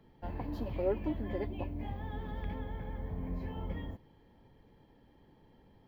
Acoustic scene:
car